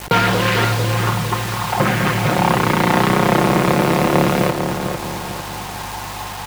res out 07
In the pack increasing sequence number corresponds to increasing overall feedback gain.
feedback-system, chaos, computer-generated, synth, neural-oscillator